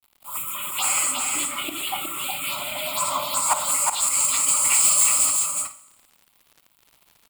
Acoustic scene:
restroom